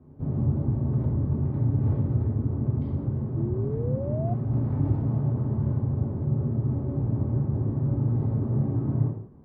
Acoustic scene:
car